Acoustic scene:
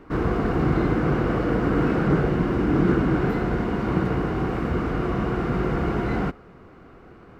subway